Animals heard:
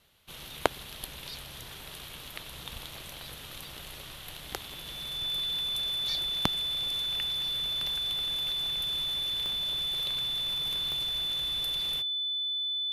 Hawaii Amakihi